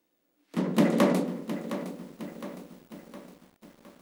Metal Hit
punshing metal plate
impact, Hit, Tool, Boom, hitting, Crash, punsh, Metal, clong